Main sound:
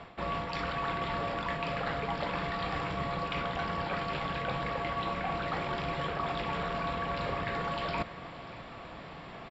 pump